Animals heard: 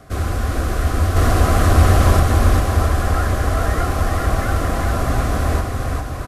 Canada Goose